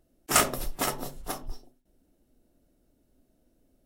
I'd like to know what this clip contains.
delphis EMPTY TUBE LOOP #074
EMPTY DIFFERENT TUBES WITH SOAP SHAMPOO OR JELLY